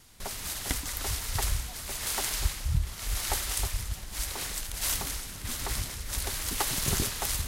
sonicsnaps LBFR Bakasso,bryan
Here are the recordings after a hunting sounds made in all the school. Trying to find the source of the sound, the place where it was recorded...
Binquenais, Rennes, La, sonicsnaps